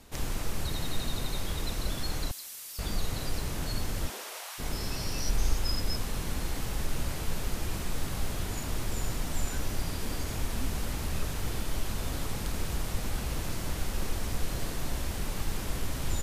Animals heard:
Black-throated Green Warbler, Golden-crowned Kinglet, Winter Wren